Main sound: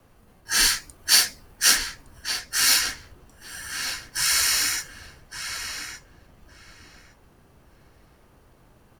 sniff